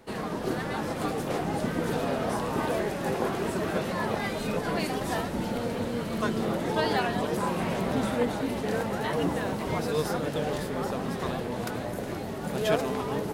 Prague city center recorded with Zoom H-1 on 21th December 2013.